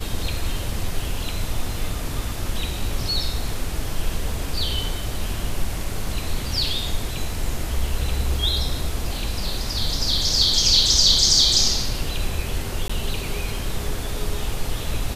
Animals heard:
American Robin, Blue-headed Vireo, Ovenbird